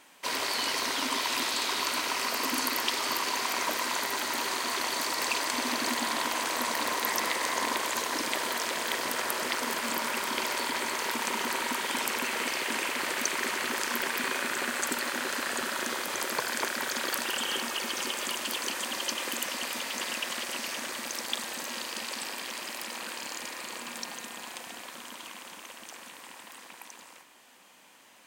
clay-in-water
What happens when you throw a small brick of dry clay in the water? Of course it will dissolve. Nothing special you think? Just listen. Unforgettable experience.
bobbles, bubbles, stomach, dissolve, water, dissolving